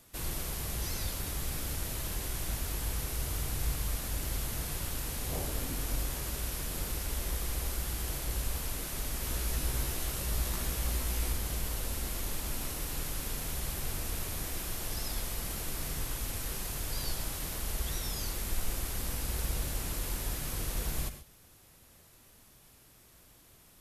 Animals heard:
Hawaii Amakihi